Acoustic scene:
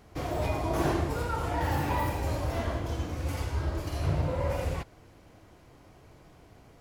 restaurant